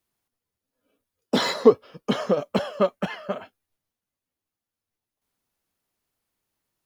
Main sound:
cough